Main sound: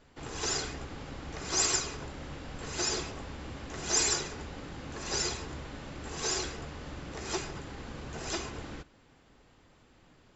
slide rail